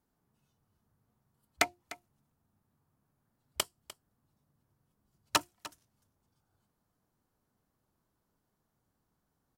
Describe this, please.
Sticks Hitting sticks
sticks hitting each other for dull wood sounds
smack, crack, hit, Sticks, together, stick, wood